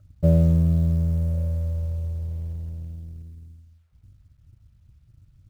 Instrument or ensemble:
harpsichord